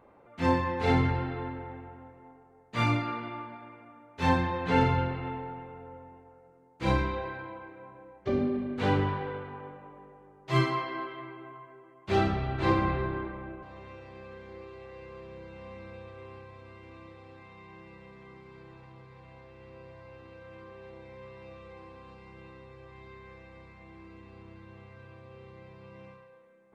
My Song 7
Ya just gotta love Apples GarageBand, where else can you have a whole strings section right at your finger tips...
cimematic, cinema, dramatic, Law-n-Orderish, Symphony